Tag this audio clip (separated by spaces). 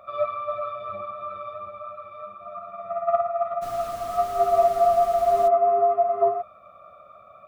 dilation effect experimental high-pitched sci-fi sfx sound spacey sweetener time trippy